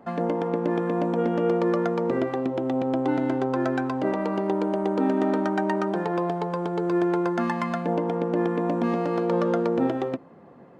Little-village
Probably best fit for game env where player would takes a break after battle with a ʕ•ᴥ•ʔ while sightseeing a nature or village ~(˘▾˘~) -------- ¯\_(ツ)_/¯
music, game, melodic, village, Arpeggio, background